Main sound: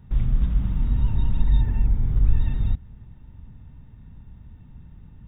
mosquito